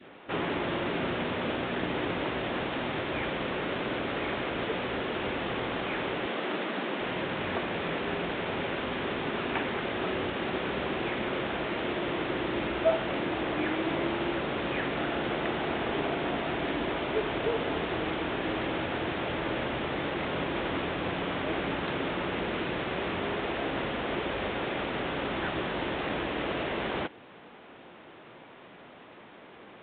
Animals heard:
unidentified bird